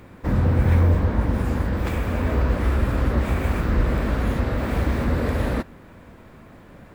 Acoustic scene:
residential area